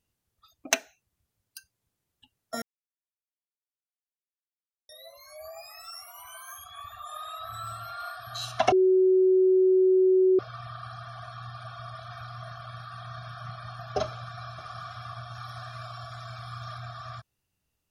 G-RAID Power on
My G-RAID external hard drive turns on.
I recorded this with my Logitech Webcam Pro 9000 in Audacity.
Note: The hard drive isn't as laud as the recording is. I amplified it a lot.
drive, G-RAID, hard